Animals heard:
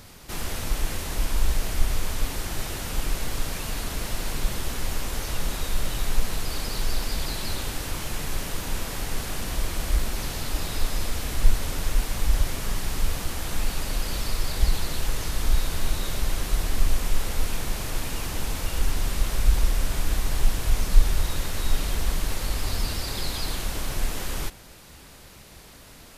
Mountain Chickadee, Yellow-rumped Warbler